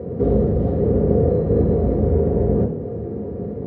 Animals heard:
Black-throated Green Warbler, Ovenbird